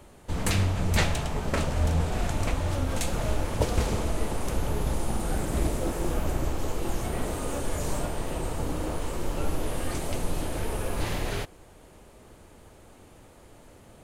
Recording of a short walk through the Schiphol airport travellators. You can also hear rolling suitcases and a particular "end of the belt" warning, I guess it says "watch your step", but I wouldn't swear it. M-Audio Microtrack with it's own mic.
airport, ambience, automatic-walkways, field-recording, loudspeakers, waring, wheel-suitcase